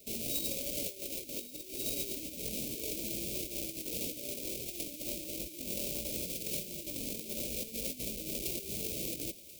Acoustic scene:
subway station